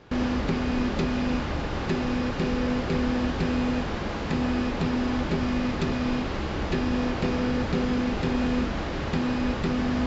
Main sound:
slide rail